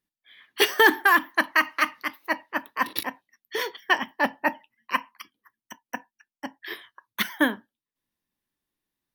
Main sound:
laughter